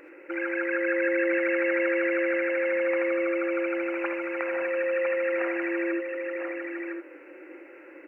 Jamming signal in short wave as heard in a Kenwood TS-950sdx receiver - USB mode / 2,7 KHz. BW.
Communications, Jamming, Short-Wave, Radio, Signal